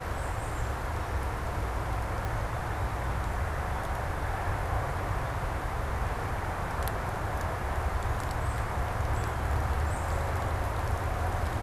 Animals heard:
Tufted Titmouse